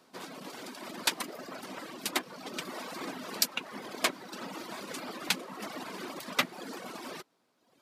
hail on car
hail falling on the car
car, hail, rain, storm, thunder, thunder-storm, weather, wind